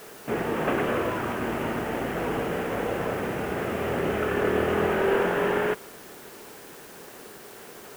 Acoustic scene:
residential area